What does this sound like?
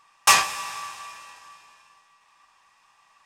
Sawh 00 cymbal
Modified saw sound.
clash, techno